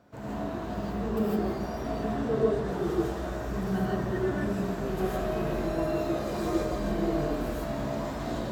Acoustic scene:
street